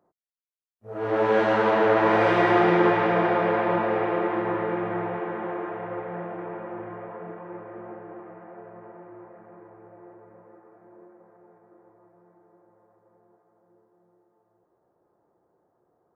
epic brass